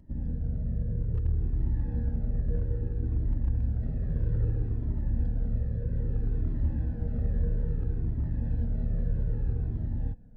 Station Under Soundscape SFX Scary 200731 0025 01
Station Under Soundscape SFX Scary
Recorded Tascam DR-05X
Edited: Adobe + FXs + Mastered
Atmosphere, Cinematic, Dark, Scary, Station